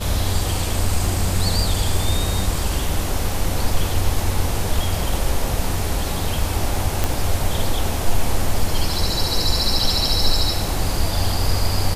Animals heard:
Blackburnian Warbler, Eastern Wood pewee, Ovenbird, Pine Warbler, Red Squirrel, Red-eyed Vireo